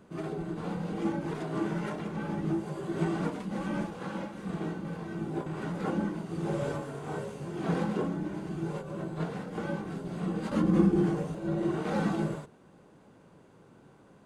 fire - memory #3 fires of Kuwait, oil wells burning .acoustic without overdubs or electronic processing.